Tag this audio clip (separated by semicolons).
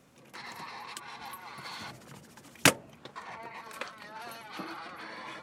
talkie; walkie